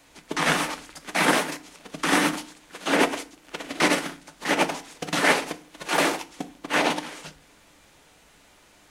Snow footsteps 1
One person walking over crisp approx 5" deep snow. Recorded in Scottish Borders December 2009.
Sony ECM MS907 and Edirol R-09HR
wilderness, wild, Scotland, walking, ice, outdoors, winter, field-recording, December, Christmas, snow, hiking